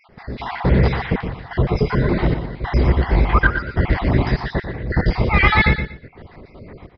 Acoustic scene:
residential area